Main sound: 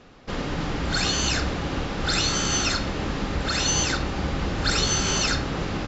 slide rail